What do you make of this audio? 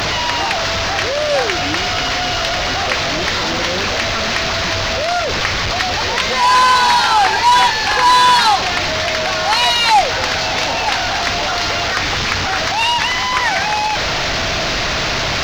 072510 crowd cheer 02
Stereo binaural field recording of a crowd applauding. Some cowbells, some dog barking.
applauding, applause, binaural, cheer, cheering, clapping, crowd, field, recording, stereo